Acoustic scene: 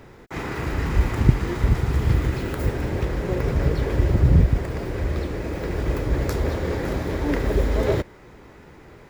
residential area